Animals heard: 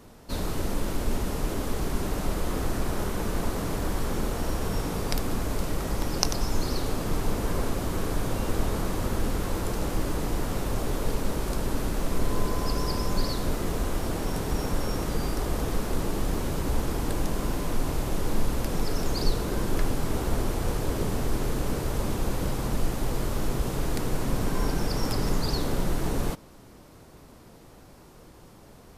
Black-throated Green Warbler, Magnolia Warbler